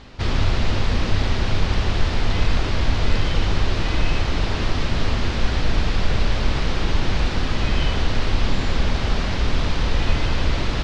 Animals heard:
Red-breasted Nuthatch